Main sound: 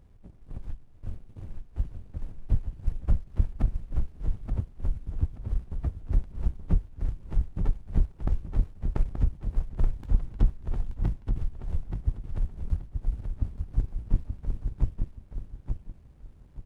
footsteps